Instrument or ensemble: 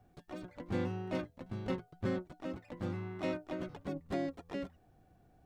acoustic guitar